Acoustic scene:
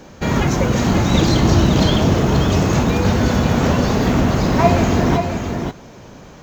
park